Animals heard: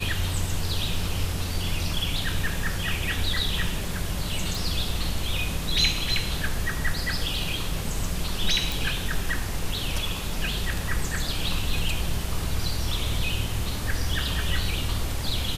American Robin, Red-eyed Vireo